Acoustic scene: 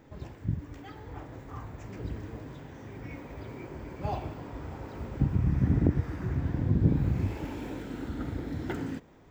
residential area